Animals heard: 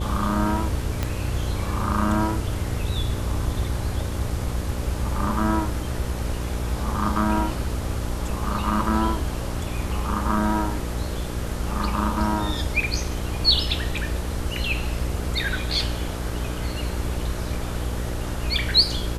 Gray Catbird